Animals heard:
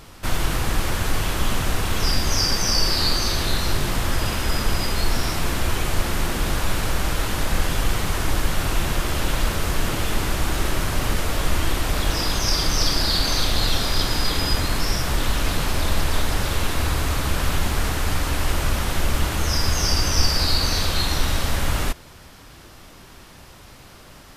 Black-throated Green Warbler, Louisiana Waterthrush, Ovenbird